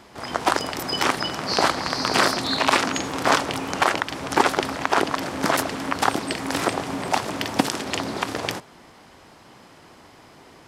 A recording of a walk on a gravel path in Golden Gate Park San Francisco with birds and passing traffic.